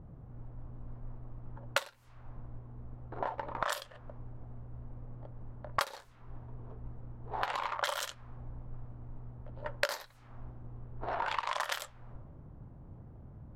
coins in a bottle.6
flipping a plastic bottle with coins up and down